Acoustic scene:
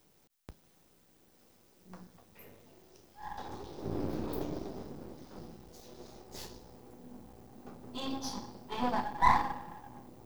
elevator